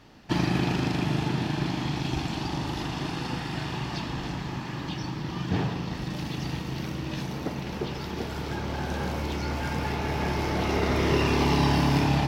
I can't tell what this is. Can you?
A typical recording of what usually happens during a quiet and hot afternoon at a neighborhood far away from the heart of the city of Puerto Princesa, Palawan.
neighborhood, suburban, vehicles, ambience